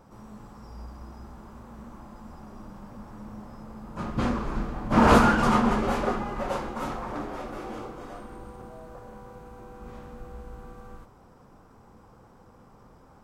car crash interior ambience w television next door
Interior ambiance of an apartment, Brooklyn, NY. A car crash occurs outside. There is a television in the apartment next door that is heard through the wall playing some kind of drama with human voices and sound effects.
I could not resist posting this immediately without editing out the sound of my footsteps as I shifted to take a look out the window. I was trying to record some interior ambiance when this car crash happened 4 seconds into the recording. I have left the recording as-is to preserve the segue from the crash into the part with the television voices.
car, crash, interior, ambience